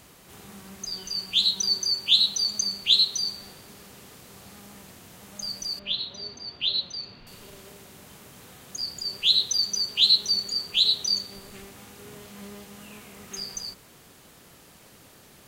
Take of ambiance in Mediterranean scrub, with insects buzzing, different birds singing, and noise of wind on vegetation. Recorded near Arroyo de Rivetehilos (Donana National Park, S Spain) using Audiotechnica BP4025 > Shure FP24 preamp > Tascam DR-60D MkII recorder
forest, insects, nature, donana, field-recording, south-spain, spring, ambiance, birds